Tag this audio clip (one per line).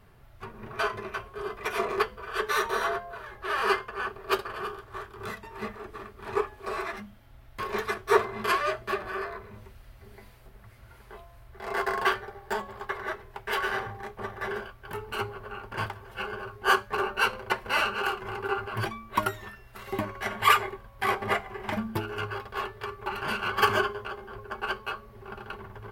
fx
guitar-scratch